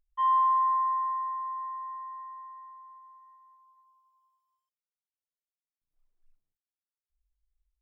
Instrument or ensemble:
hand chimes